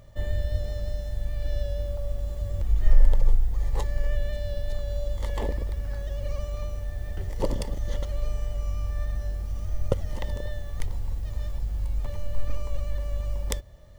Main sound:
mosquito